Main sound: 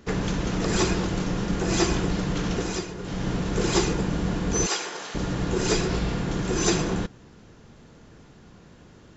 slide rail